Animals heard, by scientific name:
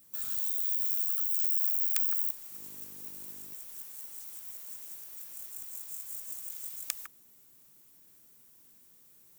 Roeseliana roeselii